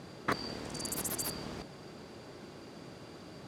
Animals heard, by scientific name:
Albarracinia zapaterii